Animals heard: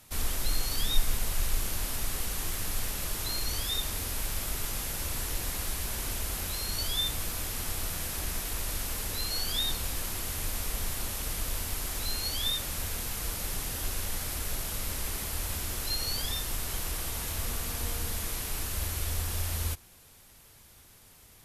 Hawaii Amakihi